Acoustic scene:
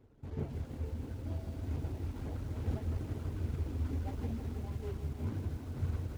bus